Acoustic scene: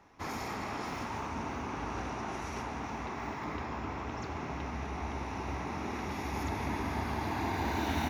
street